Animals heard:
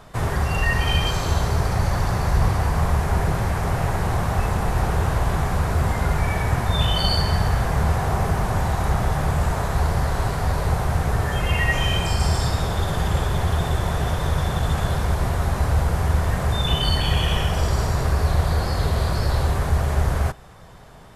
Common Yellowthroat, Wood Thrush, unidentified bird